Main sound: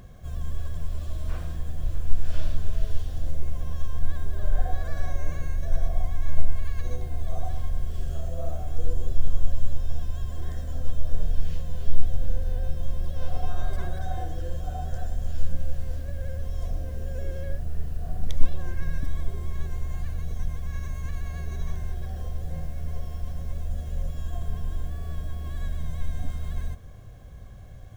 mosquito